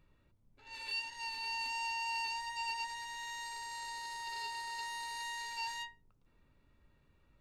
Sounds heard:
bowed string instrument, musical instrument, music